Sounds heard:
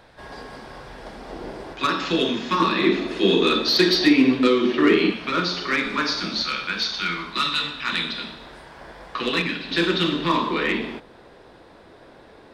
train, rail transport, vehicle